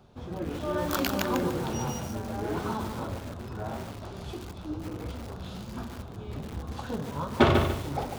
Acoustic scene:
crowded indoor